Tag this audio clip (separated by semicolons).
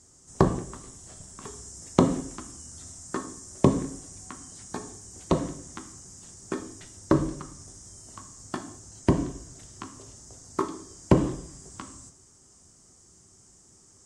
tennis; racquet; ball; racket; field-recording